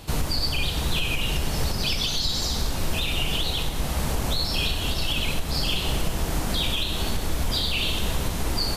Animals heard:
Chimney Swift, Red-eyed Vireo